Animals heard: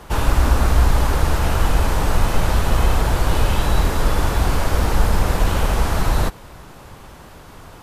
Cedar Waxwing, Red-breasted Nuthatch